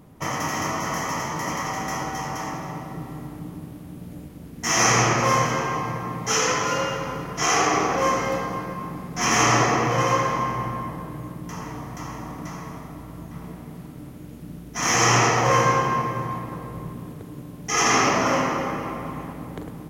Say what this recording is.
Creaking Metal
The sounds of metal creaking
Creak, Creaking, Metal